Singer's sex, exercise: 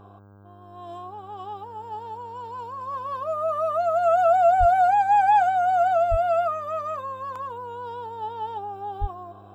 female, scales